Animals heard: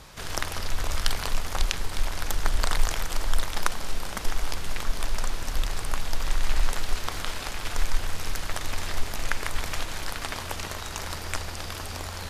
Winter Wren